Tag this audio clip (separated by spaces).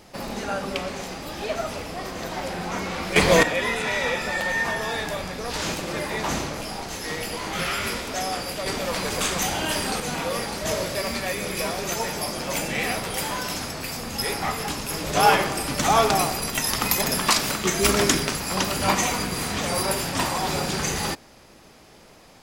cars cuba havana old people street